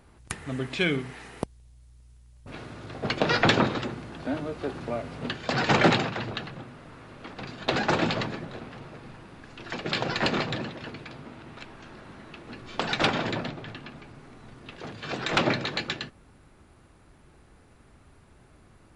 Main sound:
lawn mower